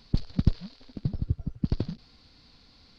Burried Alive Loop
Everyones nightmare brought to you in electro form.
bend, bending, bent, circuit, circuitry, glitch, idm, noise, sleep-drone, squeaky, strange, tweak